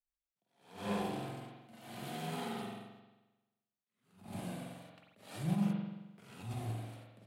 aerial ropeslide, slide, sliding, shrill, glide, dragging